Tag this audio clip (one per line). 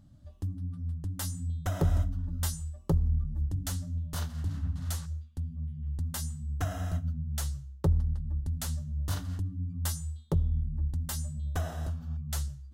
beat
electro
loop
drum